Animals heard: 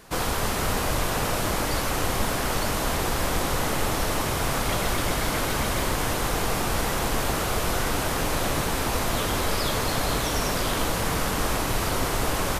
Fox Sparrow, MacGillivray's Warbler, Steller's Jay